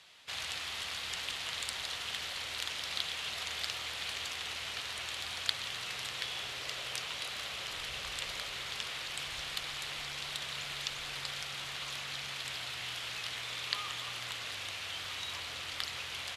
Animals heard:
Canada Goose